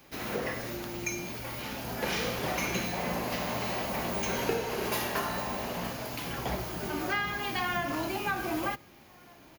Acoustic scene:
cafe